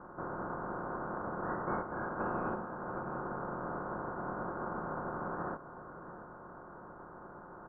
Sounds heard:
bird vocalization and bird call and bird song, bird, wild animals, animal